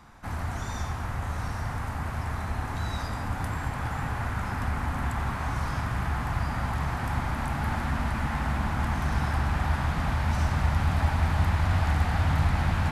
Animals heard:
Gray Catbird